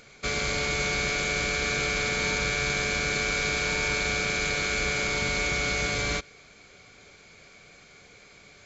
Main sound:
pump